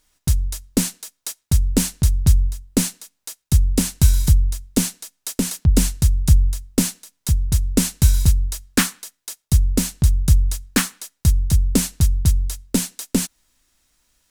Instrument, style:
drum kit, rock